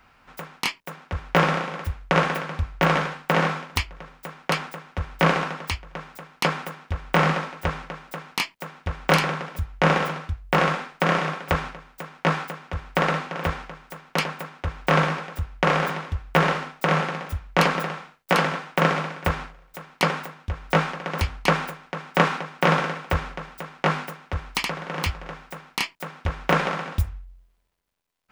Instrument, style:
drum kit, neworleans